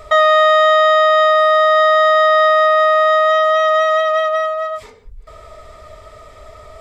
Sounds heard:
wind instrument and woodwind instrument, musical instrument, music